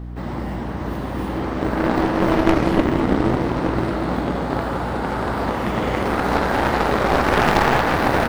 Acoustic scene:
residential area